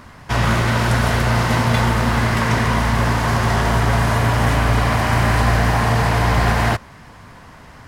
Tractor mowing the fields
A tractor is passing by the microphone multiple times mowing a big field.
Recorded in a farmhouse in Gasel, Switzerland.
countryside, pasture, rural, grazing, agriculture, soundscape, ambient, field, ambiance, ambience, tractor, estate, farmland, recording, atmosphere, farming-land, farming, meadow-land, meadow, landscape, country, agricultural, fieldrecording, meadowland, land, field-recording